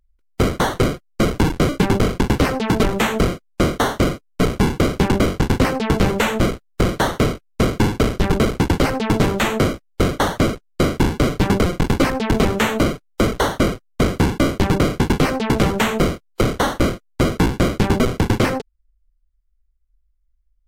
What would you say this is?
Bitty Boss
A classic 8-bit music made using beepbox.
8-bit, robotic, electronic, chiptune, 8, music, boss, bit, game, computer, games, 1980s, 8bit, robot